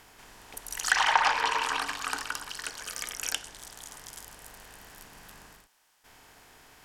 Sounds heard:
liquid